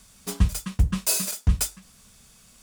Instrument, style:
drum kit, latin